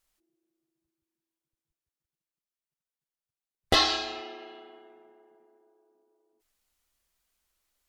Metal Bowl Smack and Drag
Struck a metal bowl and dragged a knife along the edge and inside going in circles around a Zoom ZH1. Denoised with iZotope RX.
knife, Metal, percussion, shred, splash